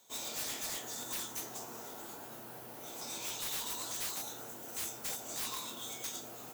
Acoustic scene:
restroom